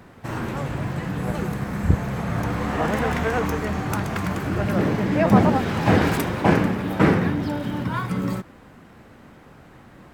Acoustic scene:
street